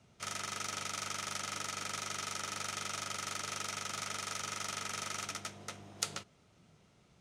tools sondornova mixing 1
SONDOR NOVA, a high speed 35 mm. cinema projector, running in a film sound mixing session (Barcelona). Recorded with MD MZ-R30 & ECM-929LT microphone.
cinema-projector, projector